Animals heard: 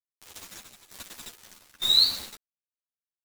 Iiwi, Warbling White-eye